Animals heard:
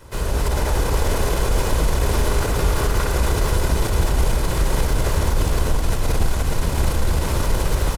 unidentified bird